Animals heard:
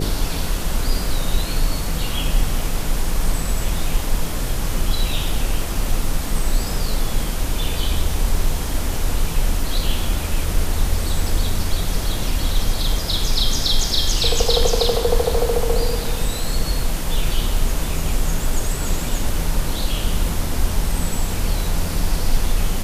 Black-and-white Warbler, Eastern Wood pewee, Ovenbird, Pileated Woodpecker, Red-eyed Vireo, Unknown